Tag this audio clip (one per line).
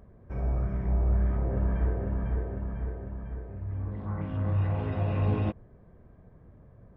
ambient
dark
eerie